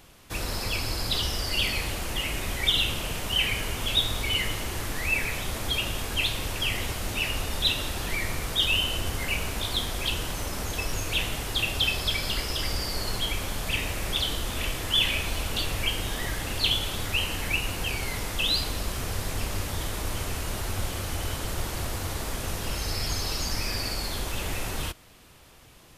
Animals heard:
Black-headed Grosbeak, Orange-crowned Warbler